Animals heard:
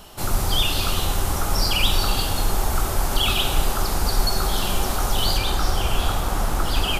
Ovenbird, Red-eyed Vireo